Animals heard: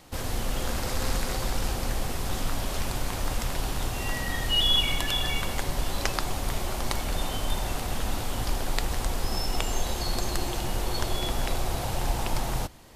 Hermit Thrush